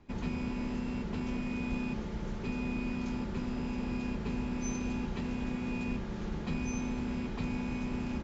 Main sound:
slide rail